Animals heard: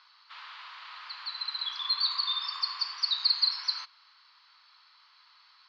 Hairy Woodpecker, Winter Wren